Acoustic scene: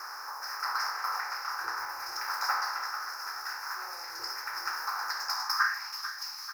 restroom